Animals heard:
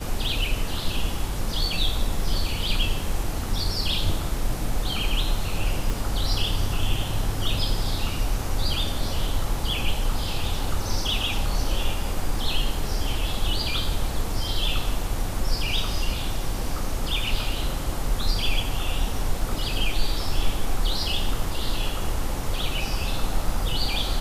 Red-eyed Vireo